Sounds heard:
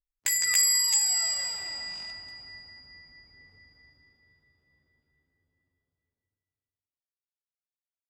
squeak, bell